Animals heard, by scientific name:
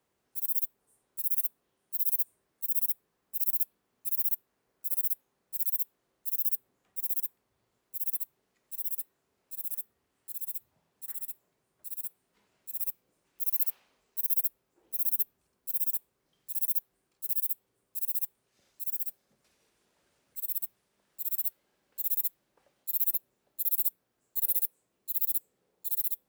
Platycleis intermedia